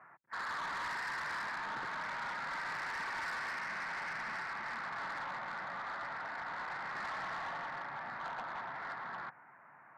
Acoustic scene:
street